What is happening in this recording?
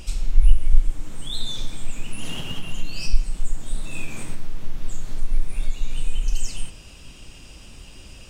Field recording taken a little after dawn in Costa Rica. Within the first 30 minutes the jungle sounds go from cacophonous to general life sounds; this is from the latter time.